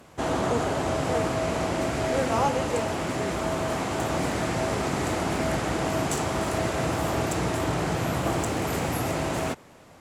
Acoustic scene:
subway station